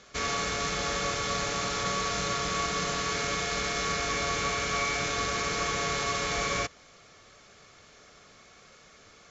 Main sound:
pump